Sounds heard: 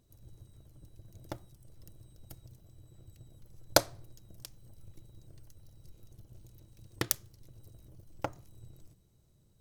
fire